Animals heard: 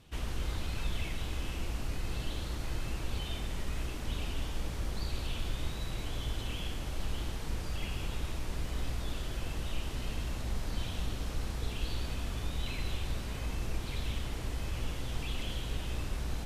Eastern Wood pewee, Red-breasted Nuthatch, Red-eyed Vireo